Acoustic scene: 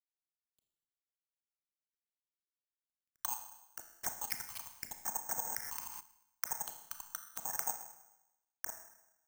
kitchen